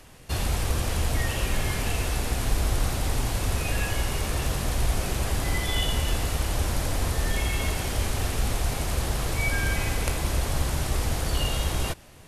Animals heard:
Wood Thrush